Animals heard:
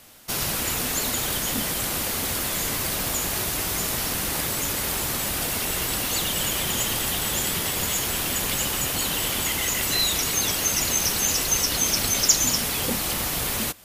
Mouse-colored Penduline-Tit